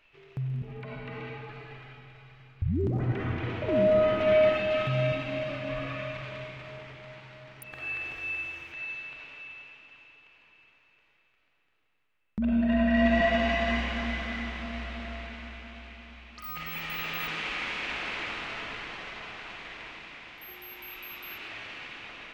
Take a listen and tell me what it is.
Abstract Sounds A - A MakeNoise Morphagene Reel
abstract, ambient, atmosphere, atmospheric, avant-garde, dark, electronic, generative, make-noise, makenoise, mgreel, micro-sound, microsound, morphagene, musique-concrete, mysterious, reel, sounds, strange, tonalities, weird